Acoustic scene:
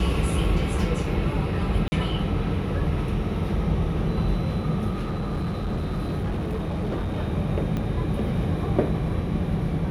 subway